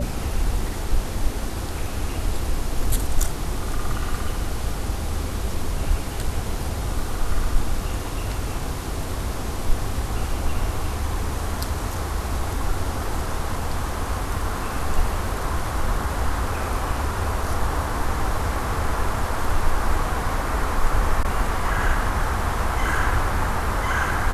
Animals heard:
Red-bellied Woodpecker, unidentified bird